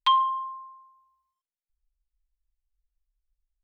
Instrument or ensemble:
xylophone